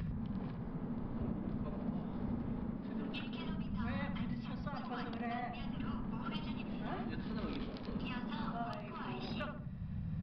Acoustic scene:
car